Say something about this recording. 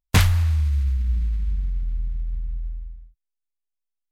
Deep Hit
A deep kick, suited for special effects. Made with Studio One and all kinds of effects.
Powerdown, Downriser, Boom, Electric, Error